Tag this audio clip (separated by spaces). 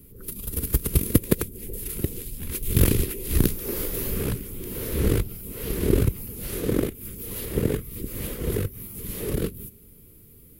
foot footstep frost ice running snow step winter